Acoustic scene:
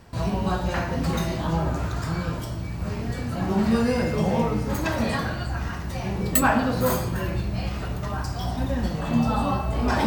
restaurant